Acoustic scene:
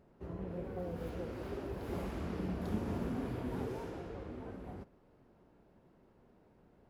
crowded indoor